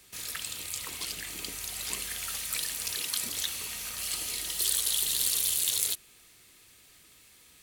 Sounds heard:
sink (filling or washing), hands, domestic sounds and home sounds